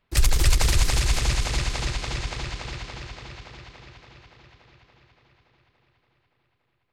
a abstract explosion sound, with a repeating dissipating wave